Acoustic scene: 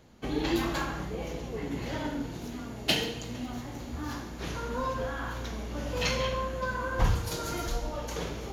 cafe